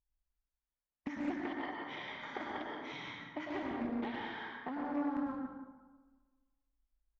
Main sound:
laughter